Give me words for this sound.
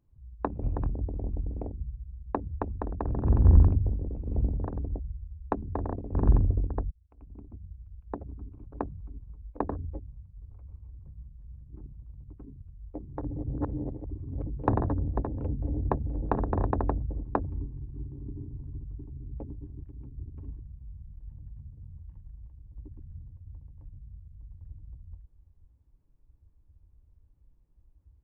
A stereo contact-microphone-recording of hitting a wire with a stick. The mics are mounted about two meters apart on a 50 meter steel-wire hanging over a marsh in the forest. The recording has some coarse compression, but otherwise uneditet/processed. Beware of high bass!